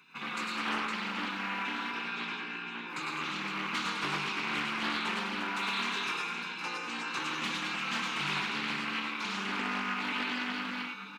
New theme 6
A sound à là Final Fantasy or Legend of Mana...
fantasy, mellotron, soundtrack, piano